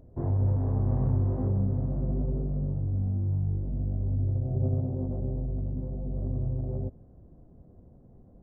Atmospheric Background 120 C
Drone type sound, mixed timbers. metallic container.
Recorded in FL Studio (D.A.W.) RealTek HD
Casio CTK-2400 AMT.
Usage: Useful for background/mystery suspense works. Submarines. Metal influences. Drifting waves, illusive. dream-state. Dark world.
white-noise, weird, drama, atmosphere, phantom, ambience, pad, drone, suspense, sinister, general-noise, soundscape, background-sound, atoms, space, background, haunted, Gothic, bogey, thrill, atmospheric, ambient, ambiance, atmo, film-audio